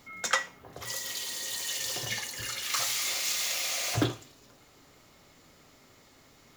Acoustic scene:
kitchen